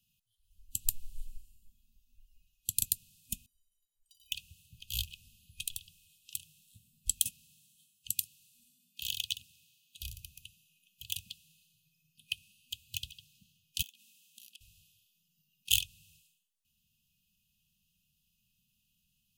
Mouse Clicks & Scrolls
Logitech 3-button mouse being clicked, double-clicked, and the scroll wheel is used. Recorded with Zoom h4n in stereo
clicks, zoom-h4n